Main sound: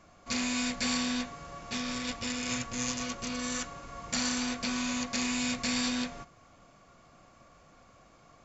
slide rail